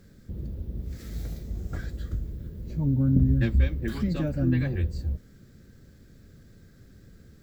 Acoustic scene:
car